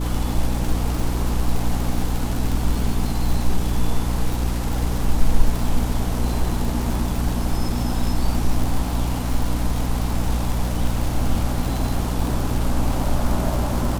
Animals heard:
Black-capped Chickadee, Black-throated Green Warbler, Blue-headed Vireo